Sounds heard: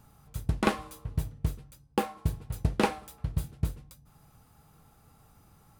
drum kit, percussion, musical instrument, music